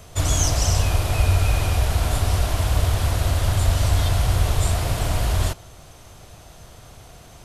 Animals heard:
Black-capped Chickadee